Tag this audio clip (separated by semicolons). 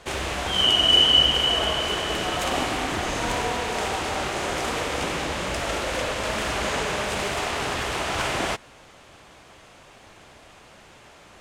ambiance; splash; water; splashing; swim; field-recording; pool; swimming